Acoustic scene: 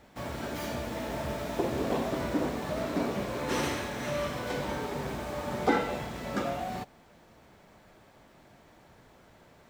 restaurant